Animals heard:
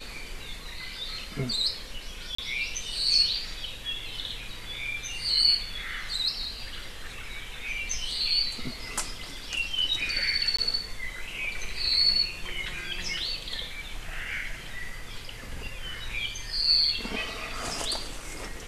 Apapane, Hawaii Akepa, Hawaii Amakihi, Hawaii Creeper, Omao